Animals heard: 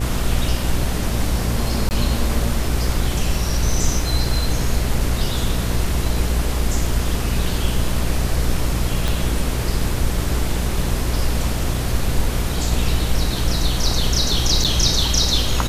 Black-throated Green Warbler, Ovenbird